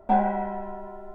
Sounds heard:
gong, percussion, musical instrument, music